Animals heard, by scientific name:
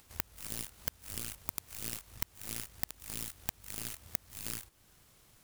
Myrmeleotettix maculatus